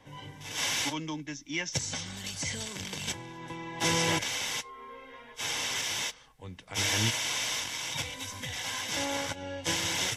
searching a radio channel on an old radio
Radio, old-radio, Sough